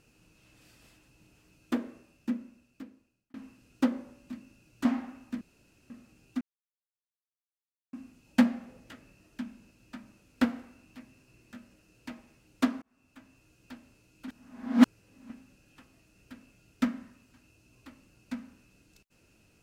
Trash Can Tap
Me gently tapping on a trash can with a wooden spoon.
can, MTC500-M002-s13, tap, trash